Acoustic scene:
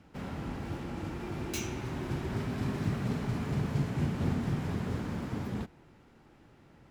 subway station